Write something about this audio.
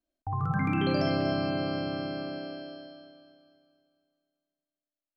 An airy appregio for videogames / animation.